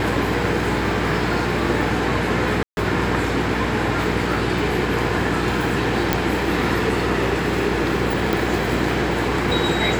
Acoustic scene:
subway station